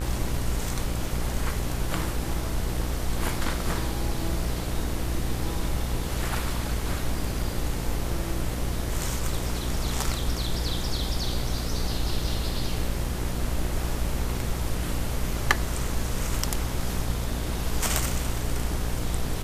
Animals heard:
Black-throated Green Warbler, Northern Waterthrush, Ovenbird